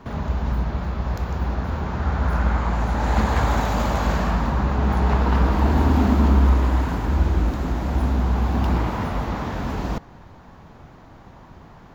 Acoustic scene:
street